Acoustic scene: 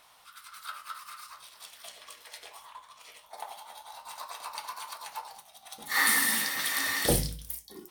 restroom